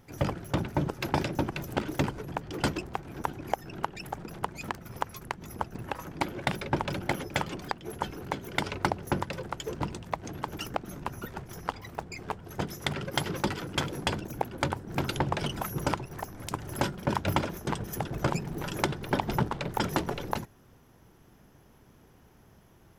SE Horse & wagon with lots of wooden & metal rattle
Recorded from an old carriage.
rec equip - Sennheiser MKH 416, Tascam DR 680
carriage, horse